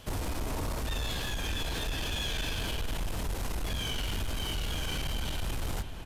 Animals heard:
Blue Jay, Red-breasted Nuthatch